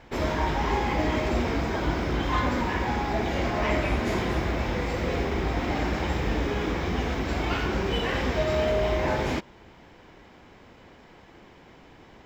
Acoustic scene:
cafe